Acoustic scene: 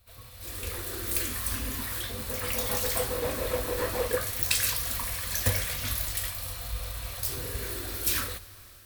restroom